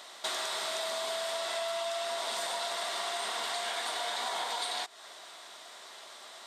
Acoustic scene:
subway